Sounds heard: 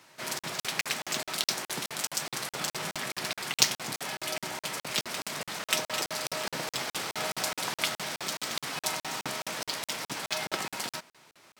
rain, water